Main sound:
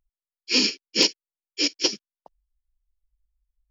sniff